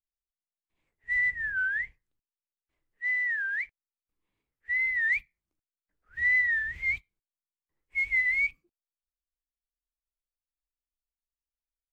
Attention Whistle
Sharp whistle to get someone's attention
whistle, female, attention, vocal, voice, human